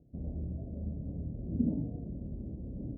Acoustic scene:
crowded indoor